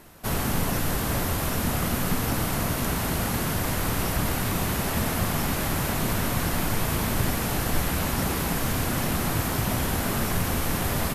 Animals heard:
White-crowned Sparrow